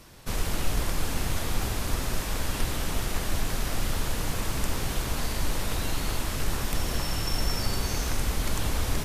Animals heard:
Black-throated Green Warbler, Eastern Wood pewee